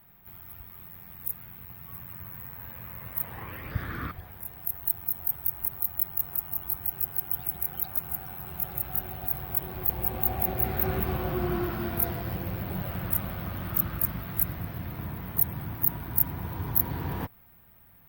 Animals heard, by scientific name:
Pholidoptera griseoaptera